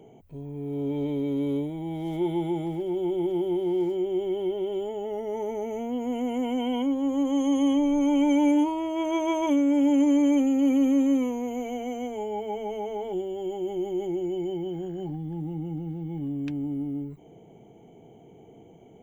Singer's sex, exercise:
male, scales